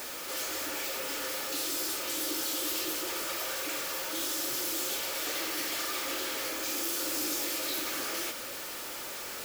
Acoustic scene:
restroom